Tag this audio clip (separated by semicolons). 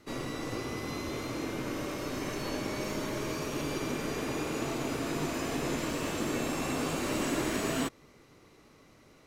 chopper; field; recording; snow